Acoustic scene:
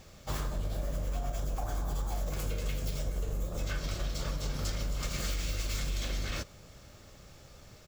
restroom